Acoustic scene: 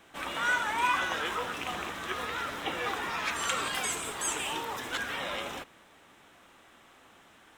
park